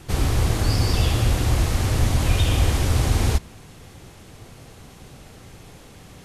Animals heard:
Red-eyed Vireo